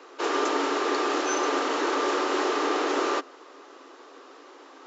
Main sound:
pump